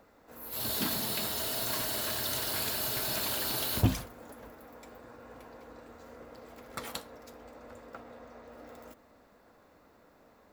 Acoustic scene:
kitchen